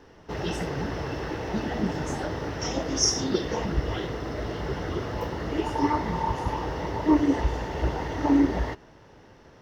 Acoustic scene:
subway